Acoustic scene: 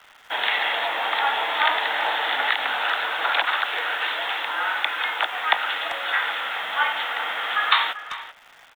crowded indoor